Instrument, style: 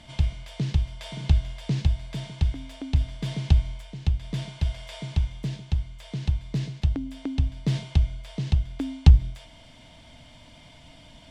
drum kit, afrocuban